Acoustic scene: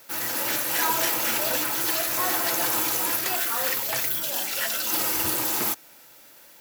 kitchen